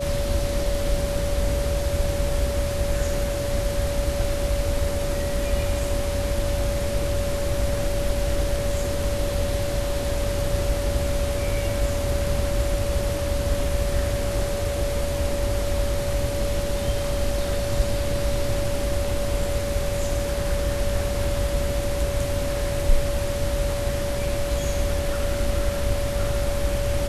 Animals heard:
Wood Thrush